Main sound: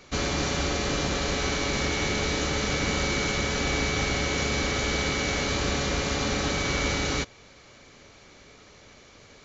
pump